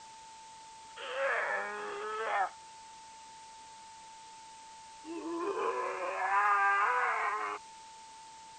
A few mostly-raw zombie growls. The last one is the best in my opinion.